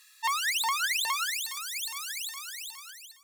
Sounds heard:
alarm